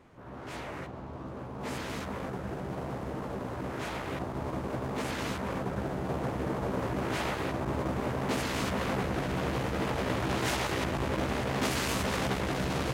Analog Sandstorm was made with a Triton, and 2 Electrix effect processors, the MoFX and the Filter Factory. Recorded in Live, through UAD plugins, the Fairchild emulator,the 88RS Channel Strip, and the 1073 EQ. I then edited up the results and layed these in Kontakt to run into Gating FX.
Analog-Filter, Distortion, Noise